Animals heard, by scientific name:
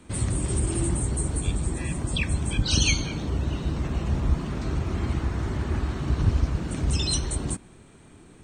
Yoyetta celis